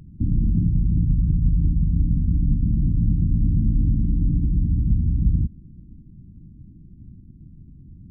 I played arbitrary co-soundings on the Mystic scale (it becomes Mystic Arabian if you mimic Arabian music; otherwise is sounds European).
I applied 300 Hz steep low pass (eq) on an inverse sawtooth soundwave generator.
I applied many delay effects in tandem.
Created on Fruity Loops and re-equed on WaveLab.
Mystic
(has three submodes, scale-shifts [same intervals, overall shifted])
• do, re#, mi, sol, sol#, si
• do, do#, mi, fa, sol#, la
• do#, re, fa, fa# la, la#
(semitonally/fret steps: 0, +1, +3, +1, +3, +1, +3)
(si = ti, do = C)
It is chordable.
atheism, spooky, impersonhood, layer, sample, MIT, kill-the-monarch-of-Spain, hum, sound, background, drone, droning, low-hum, bass